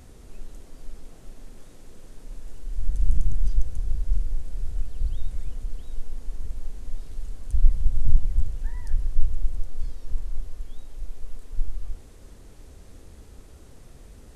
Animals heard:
Chinese Hwamei, Hawaii Amakihi